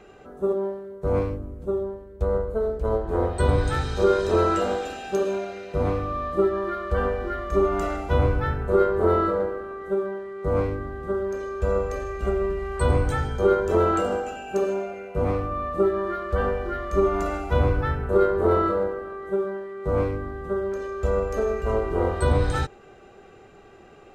Game-Music-01
Just a simple track for games and other purposes.
Enjoy!